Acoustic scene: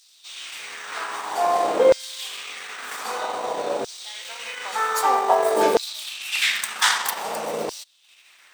cafe